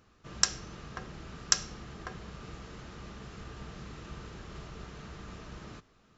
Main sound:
valve